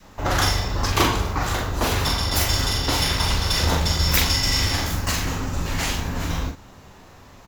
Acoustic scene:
elevator